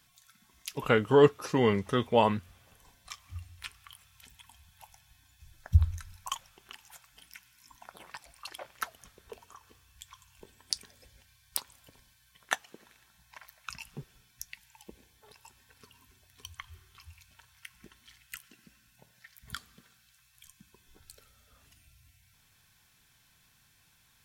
disgusting gross chewing with mouth open, on a Shure KSM27